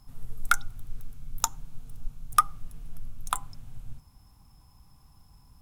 Kitchen sink - dripping faucet
A kitchen sink faucet dripping into the dishes below.
drip, dripping, faucet, foley, kitchen, running, sink, water